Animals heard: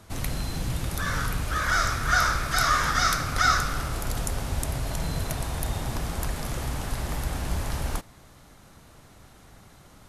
American Crow, Black-capped Chickadee